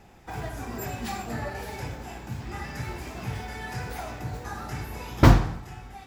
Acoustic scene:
crowded indoor